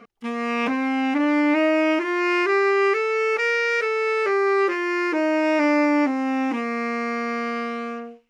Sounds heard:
wind instrument and woodwind instrument, musical instrument, music